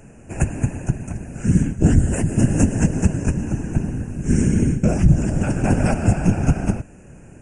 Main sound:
laughter